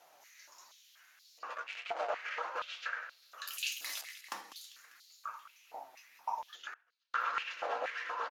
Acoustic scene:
restroom